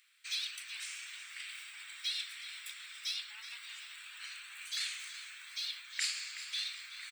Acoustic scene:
park